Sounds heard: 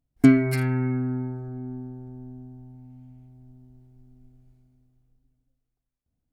guitar, plucked string instrument, musical instrument, music